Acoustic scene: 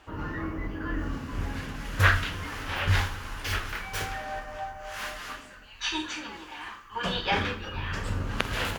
elevator